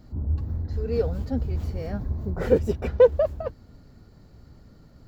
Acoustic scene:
car